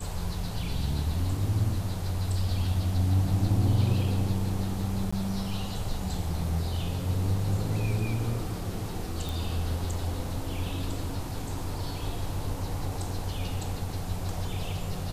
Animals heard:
Red-eyed Vireo, Unknown, Unknown Mammal